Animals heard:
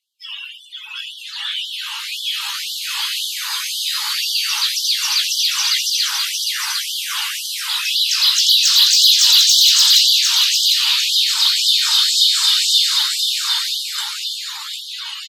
Eastern Wood pewee, Ovenbird, Red-eyed Vireo, Scarlet Tanager